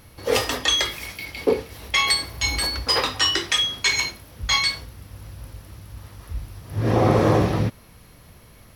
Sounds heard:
phone ringing, wardrobe drawer open close